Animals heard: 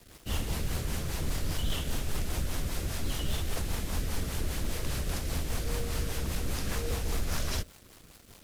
Mourning Dove, Red-eyed Vireo